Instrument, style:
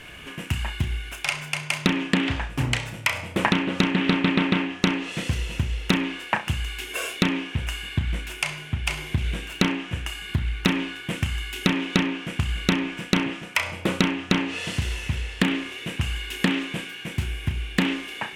drum kit, latin